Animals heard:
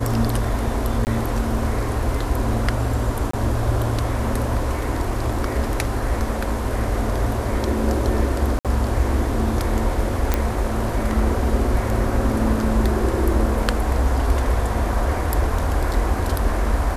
Mallard